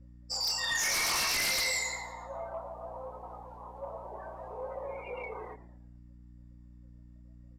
Blackbird singing in the dead of night
It was nearly dark, when I made this recording. A pretty nice tune this blackbird was whistling. iRiver IHP-120 and Panasonic microphoncapsules.
bird, birdsong, field-recording